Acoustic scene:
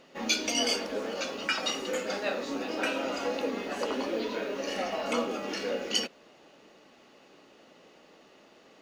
restaurant